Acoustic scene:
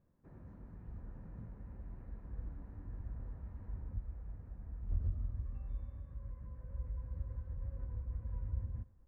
car